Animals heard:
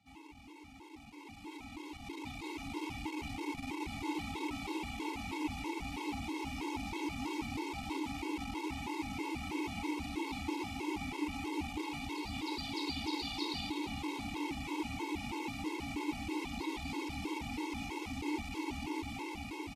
Ovenbird, Yellow-rumped Warbler